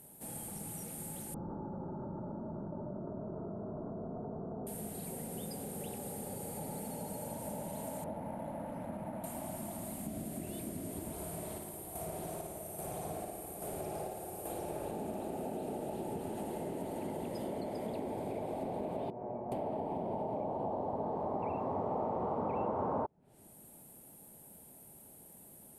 Afternoon Highway
A warm late afternoon field recording along an almost empty stretch of highway in Western Australia. Recorded with an olympus ls-100.
highway, bush, field-recording, nature, afternoon, road, Crickets